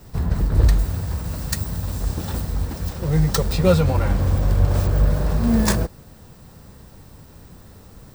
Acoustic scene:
car